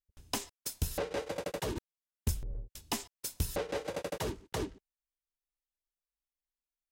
Drum Synth
Sample processing with drums and synths
Synth, Sampled, Loop, Drum